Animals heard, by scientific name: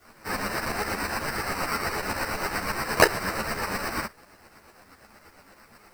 Barbitistes serricauda